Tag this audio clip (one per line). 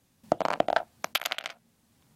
block
crash
drop
hit
impact
wood
wooden